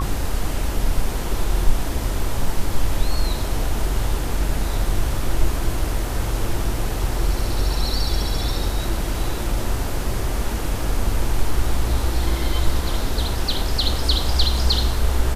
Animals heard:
Blue Jay, Eastern Wood pewee, Ovenbird, Pine Warbler